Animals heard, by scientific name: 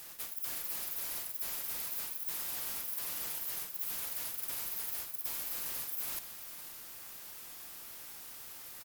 Pholidoptera griseoaptera